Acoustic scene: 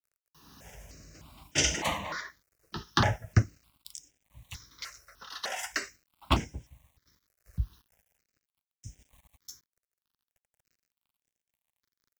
kitchen